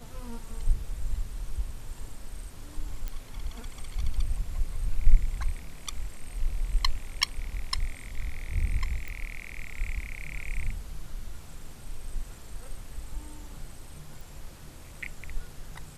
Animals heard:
Garganey, Long-toed Lapwing